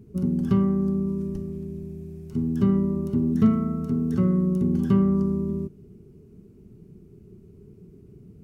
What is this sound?
I just recerded a few notes, don't even ask for permissions etc..! Just use it, if you think it's pleasant or usefull ;)
To record it i used a samson c03 usb condenser mic.